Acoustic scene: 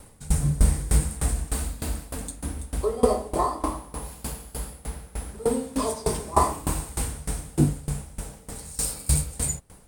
elevator